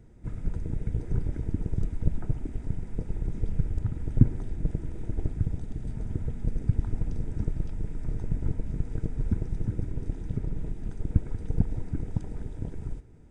Lava Loop 4
A slowed down and heavily edited recording of a chemical boiling I recorded in my chemistry class. Sounds like a large reservoir of lava, so it be suitable in a volcano setting. Has less treble than Lava Loop 3. Loops perfectly.
Recorded with a Zoom H4n Pro on 08/05/2019.
Edited in Audacity